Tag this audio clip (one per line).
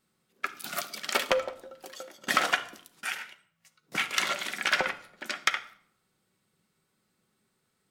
pile
stone
falling
hit
fall
impact
SFX
bunch
floor
scraping
wood
drop